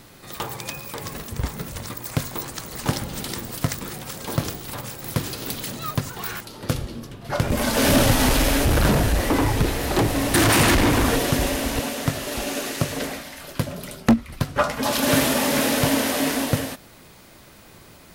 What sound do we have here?
TCR soundpostcard-manon,cléa,marie,anouk
France, Pac, Sonicpostcards